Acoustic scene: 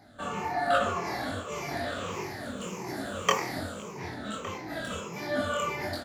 restaurant